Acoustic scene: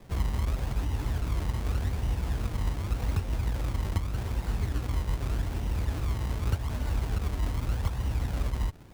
park